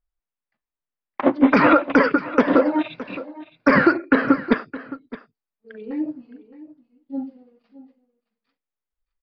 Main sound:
cough